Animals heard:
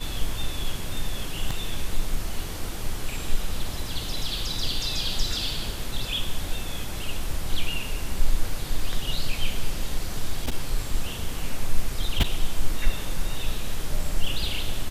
Blue Jay, Brown Creeper, Ovenbird, Red-eyed Vireo